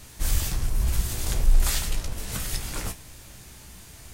walking on grass
grass, walking